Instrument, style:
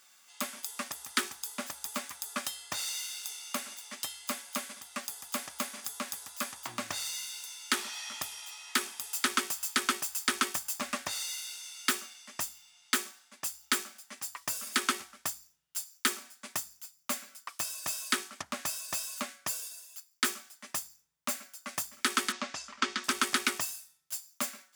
drum kit, funk